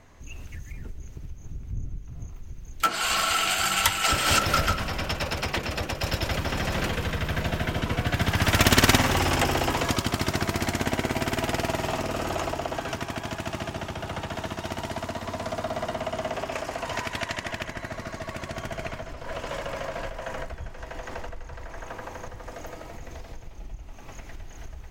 Indian Auto rickshaw, start leave and approach
sound, soundeffect, foley, Location, sfx